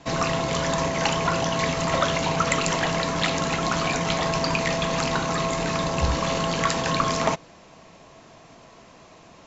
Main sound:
pump